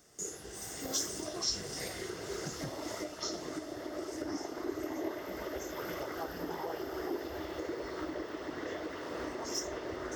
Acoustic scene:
subway